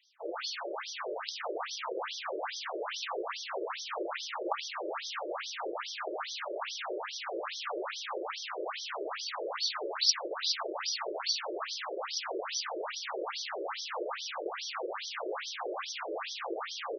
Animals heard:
Black-throated Green Warbler, Yellow-rumped Warbler